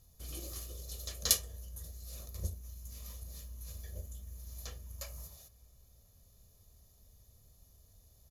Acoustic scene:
restroom